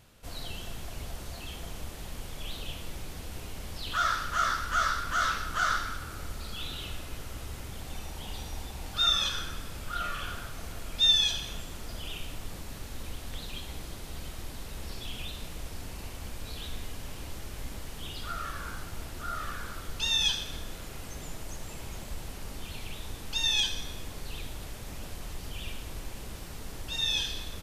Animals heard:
American Crow, Blackburnian Warbler, Blue Jay, Red-eyed Vireo